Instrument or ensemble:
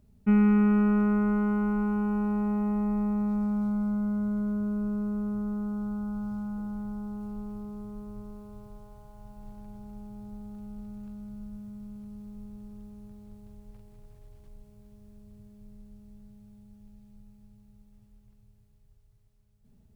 grand piano